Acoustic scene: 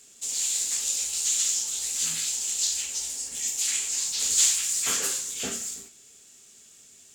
restroom